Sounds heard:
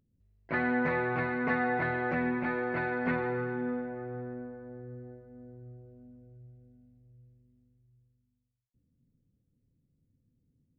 electric guitar, guitar, plucked string instrument, musical instrument, music